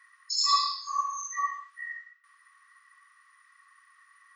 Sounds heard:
chirp and tweet, bird vocalization and bird call and bird song, bird, wild animals, animal